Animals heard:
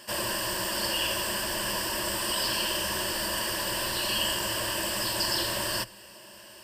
Red-eyed Vireo